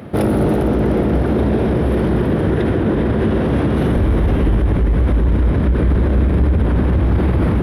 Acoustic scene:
street